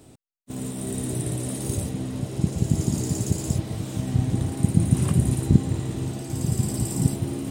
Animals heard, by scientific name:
Chorthippus biguttulus